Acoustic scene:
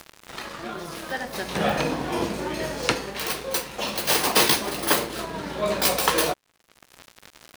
restaurant